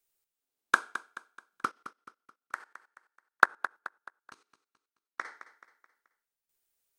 Slow Clap Alone
A slow clap by one guy only alone.
alone, applause, boring, clap, lame, slow, slow-clap